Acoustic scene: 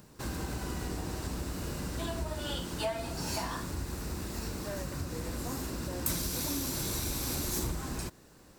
subway